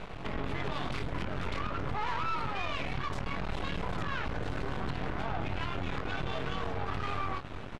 Street basketball in detroit
Street basketball at the Campus Martius in downtown Detroit